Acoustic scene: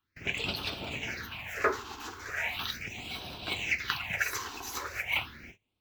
kitchen